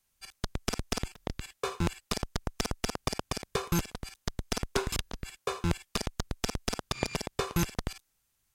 125BPM Drum loop - circuit bent Casio synth - unprocessed
125 bpm drum loop made out of circuit bent Casio synths recording. Nothing else besides a tiny bit of compression was added.
techno, panning, noise, glitch, left, 125bpm, casio, bpm, loop, right, circuit, beat, hard, drums, bent, circuitry, distorted, synth, drum, electronic